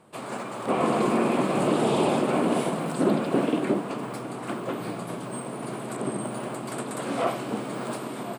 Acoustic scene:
bus